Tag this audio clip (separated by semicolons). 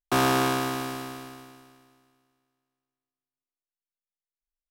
110; acid; blip; bounce; bpm; club; dance; dark; dub-step; effect; electro; electronic; glitch; glitch-hop; hardcore; house; lead; noise; porn-core; processed; random; rave; resonance; sci-fi; sound; synth; synthesizer; techno; trance